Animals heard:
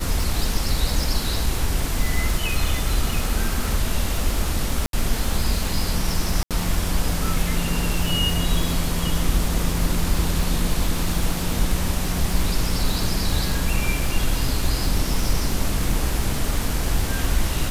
American Crow, Common Yellowthroat, Hermit Thrush, Northern Parula, Red-winged Blackbird